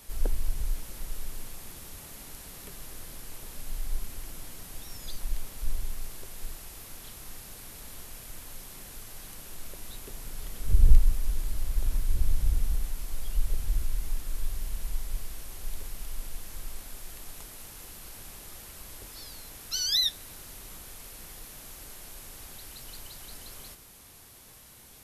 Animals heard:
Hawaii Amakihi, House Finch